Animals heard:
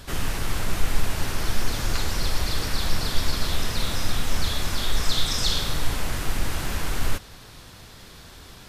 Northern Parula, Ovenbird